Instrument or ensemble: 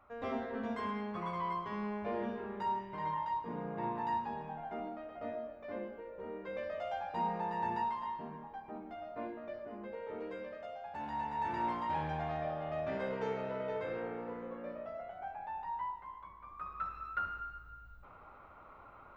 solo piano